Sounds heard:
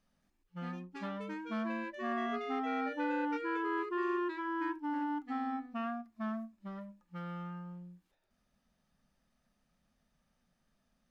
wind instrument and woodwind instrument, musical instrument, music